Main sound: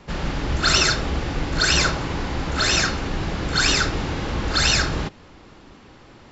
slide rail